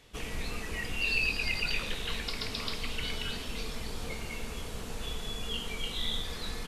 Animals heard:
Apapane, Hawaii Amakihi